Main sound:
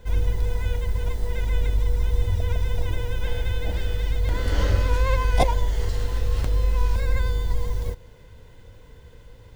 mosquito